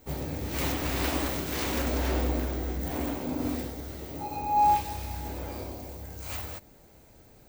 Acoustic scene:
elevator